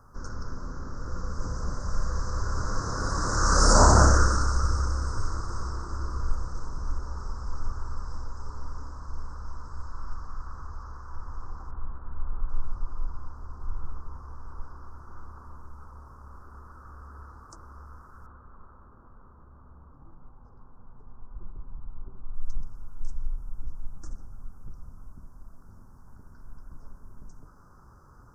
Passing cars
This was recorded in Nr. Nebel, a very small danish city in western jutland. It's simply a recording of mainly cars passing, and some pedestrians in the background.
It's a bit of an experiment also. I was tired of the windshields on my two small microphones on my PR1 portable digital recorder. Too much wind have destroyed way too many recordings, so i decided to do something about it. I found an old foam madras, and cut out two new and bigger windscreens. It helped!
Also i tried to have the microphones point in opposite directions with a full 180 degree difference. I got the result i wanted, a very clear difference in consending an descending (i hope i'm making sense) audio, between the two channels. Great when recording things passing by.